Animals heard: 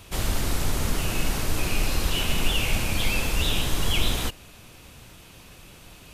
American Robin, Scarlet Tanager